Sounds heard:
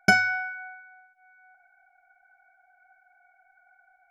acoustic guitar, guitar, plucked string instrument, musical instrument, music